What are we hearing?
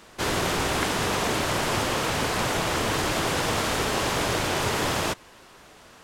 Waterfall / Dam / River in Suburbs
This is recorded at Droescher's Mill in Cranford NJ. The local dam used to power a waterwheel. The wheel is no longer in operation but it's still a nice relaxing spot. A little waterfall is in the foreground, a big waterfall (the dam) is in the background, and the sounds of traffic are audible faintly.
It can be played as a loop.
Zoom XYH-5 > Zoom F1 Field Recorder
ambient, creek, current, field-recording, loop, river, water, waterfall